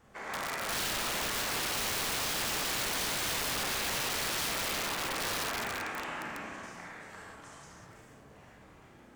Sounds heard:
applause, human group actions